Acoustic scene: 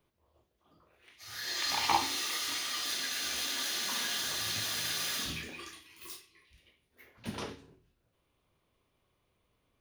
restroom